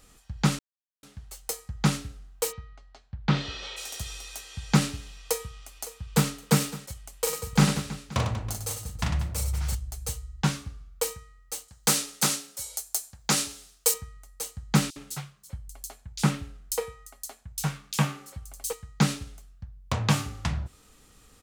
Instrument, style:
drum kit, neworleans